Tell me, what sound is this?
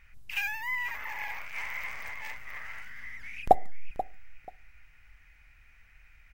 This combined sound reminds us when we are getting too maudlin, or can be used to advise someone else to take their heads out of their a,,es.
cartoon-kiss, kiss-pop, kiss